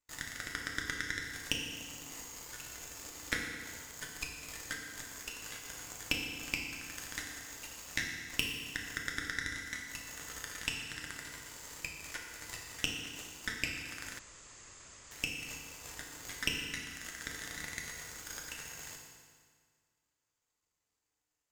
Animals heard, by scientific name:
Boana bischoffi, Sphaenorhynchus surdus